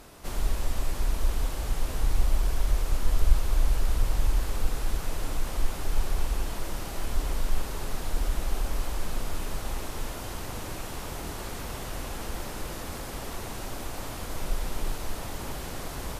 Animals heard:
Red-breasted Nuthatch